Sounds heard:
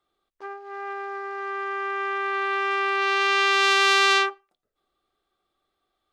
trumpet, brass instrument, musical instrument, music